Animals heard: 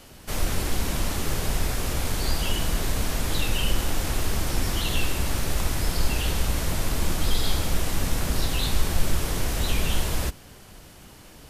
Red-eyed Vireo